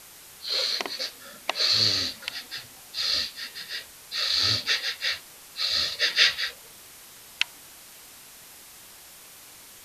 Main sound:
sniff